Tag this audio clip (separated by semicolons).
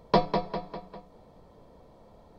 fx; experimental; percussion; bow; delay; violin; pedal